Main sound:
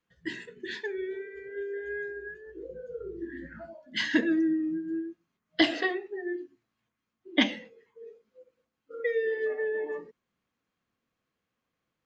sniff